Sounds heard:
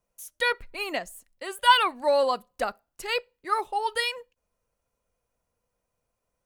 female speech and woman speaking, yell, speech, human voice, shout